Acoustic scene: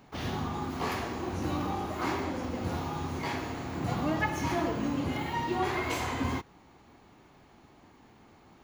crowded indoor